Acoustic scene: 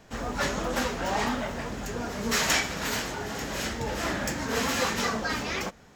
restaurant